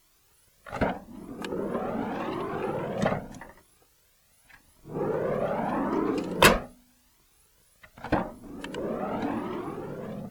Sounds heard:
sliding door, door, domestic sounds and home sounds